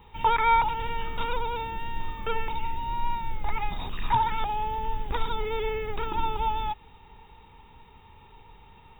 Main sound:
mosquito